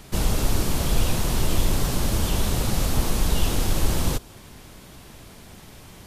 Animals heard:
Red-eyed Vireo